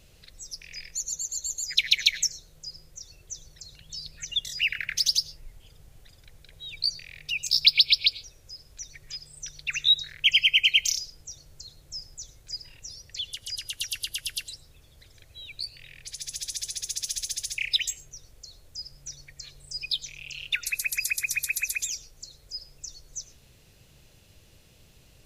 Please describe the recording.
Our various sounds for relaxing are very natural and soothing. These relaxing sounds provide soothing, realistic sounds, with no interjected music to interfere with the feeling of evasion that these nature sounds create. These sounds are really perfect and enjoyable, exceptionally tranquil and refreshing. These relaxing sounds are great for de-stressing. They are wonderful to listen to, especially when you are having a bad day, feeling stressed, or just want to relax.